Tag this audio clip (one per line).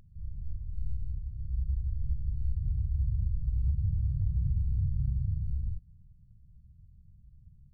experimental
mix
noise
soundeffect